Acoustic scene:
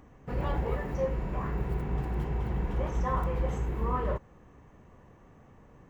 subway